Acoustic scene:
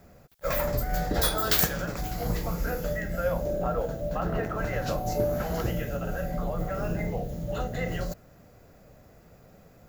elevator